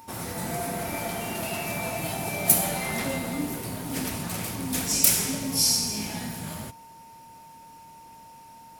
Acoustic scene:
subway station